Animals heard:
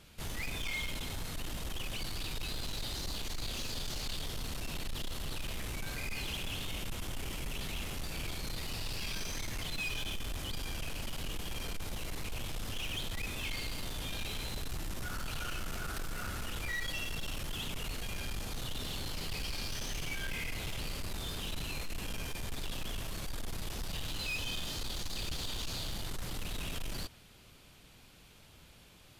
American Crow, Black-throated Blue Warbler, Blue Jay, Eastern Wood pewee, Ovenbird, Red-eyed Vireo, Rose-breasted Grosbeak, Wood Thrush